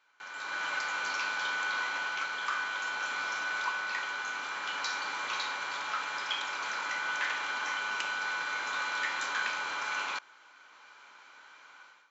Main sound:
pump